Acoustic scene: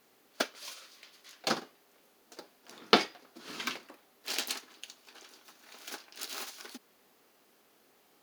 kitchen